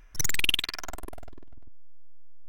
game creature
alien, creature, game, monster, ufo